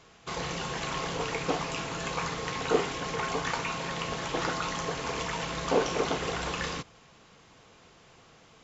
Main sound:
pump